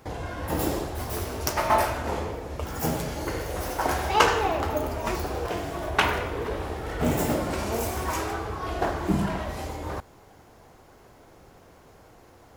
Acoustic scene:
restaurant